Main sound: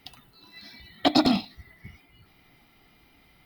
throat clearing